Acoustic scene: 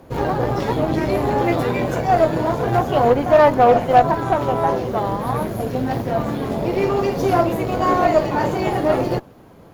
crowded indoor